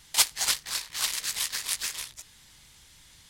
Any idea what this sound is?
essen mysounds sulan
a plastic box in tin foil with toy pistole rounds ratteling